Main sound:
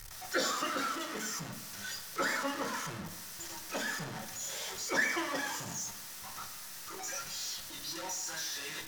cough